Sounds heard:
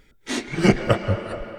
laughter, human voice